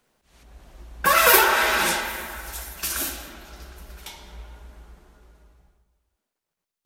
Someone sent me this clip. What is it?
Land Fart
Real farts with some natural reverb. Recorded with a fucked up iPhone 7 in a disgusting screwed up pub. As always I was dead drunk and farted away on the lovely toilets there.
disgusting, pub, fart, male, reverb, ambient, drunk, beer, flatulation, wow, fun, voice, human, stink